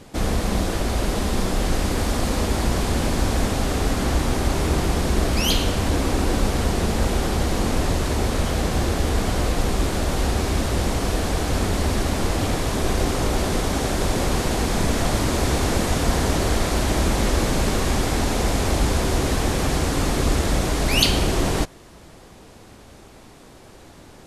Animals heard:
Great Crested Flycatcher